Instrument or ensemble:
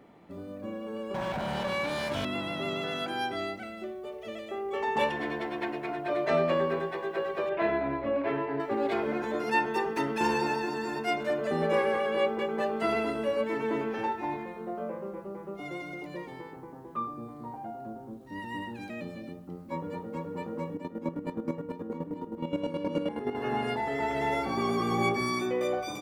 accompanied violin